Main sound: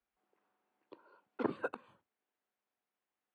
cough